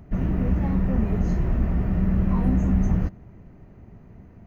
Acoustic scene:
bus